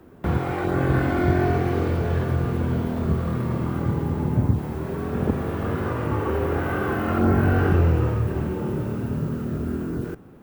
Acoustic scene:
residential area